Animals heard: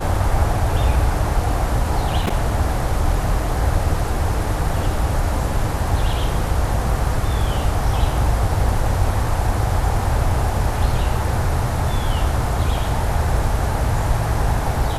Blue Jay, Red-eyed Vireo